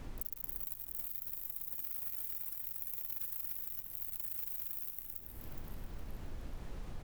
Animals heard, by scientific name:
Tettigonia viridissima